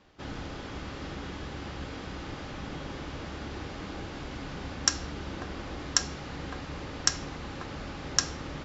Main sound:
valve